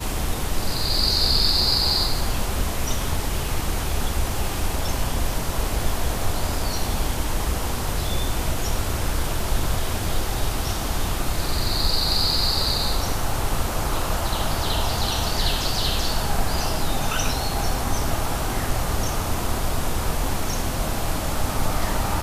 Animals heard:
Eastern Wood pewee, Ovenbird, Pine Warbler